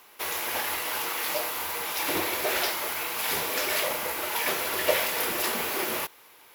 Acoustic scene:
restroom